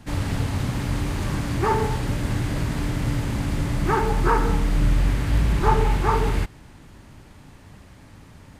Dog barking in a sketchy neighborhood
Traffic passes as a dog barks in a sketchy neighborhood. The traffic gets quieter for a bit and then more traffic and a car with booming bass passes.
Hear all of my packs here.
bark, dog, neighborhood, noise, traffic